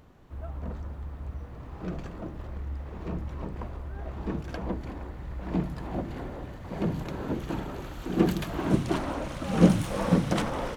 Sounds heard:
boat and water vehicle, vehicle